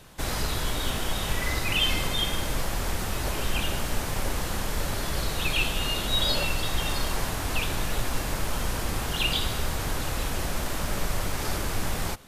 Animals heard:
Hermit Thrush, Red-eyed Vireo, Veery